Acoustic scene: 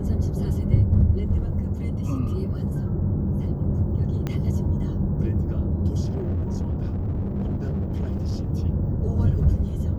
car